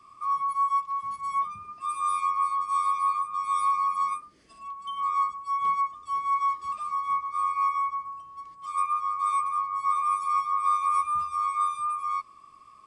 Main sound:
singing